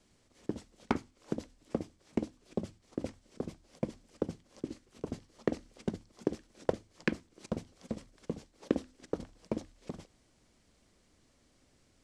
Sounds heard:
run